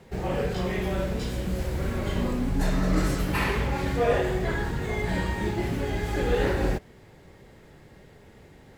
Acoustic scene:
restaurant